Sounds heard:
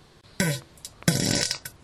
fart